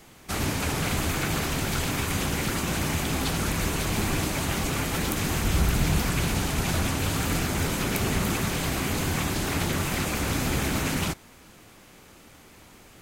This spring rainstorm was recorded spring 2012 on a Sony PCM D50 outside my apartment in Rome, GA.
ambient, field-recording, loop, rainstorm